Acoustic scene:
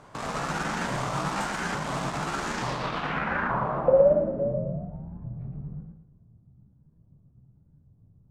elevator